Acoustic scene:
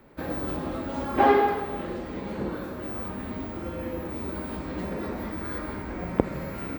cafe